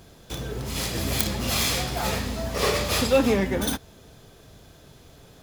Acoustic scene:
restaurant